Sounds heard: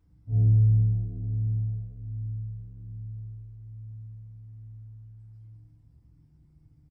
bowed string instrument, musical instrument, music